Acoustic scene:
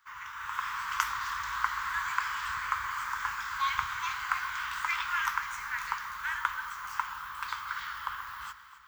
residential area